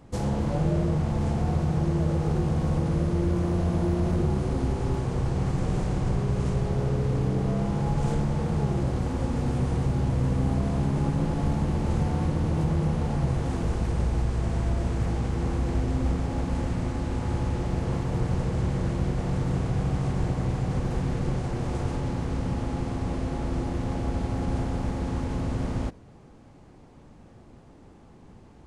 One of a series of recordings made on a bus in florida. Various settings of high and lowpass filter, mic position, and gain setting on my Olympus DS-40. Converted, edited, with Wavosaur. Some files were clipped and repaired with relife VST. Some were not.